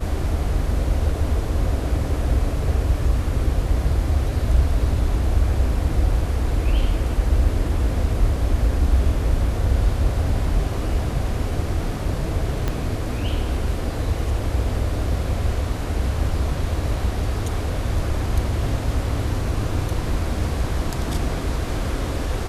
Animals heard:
Great Crested Flycatcher